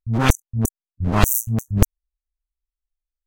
bassline dance a2 f2 128 bpm fizzy bass
trance, electro, house, dub-step, minimal, rave, club, dance, bassline, techno